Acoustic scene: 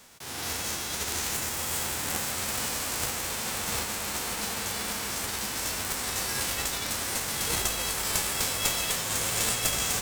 street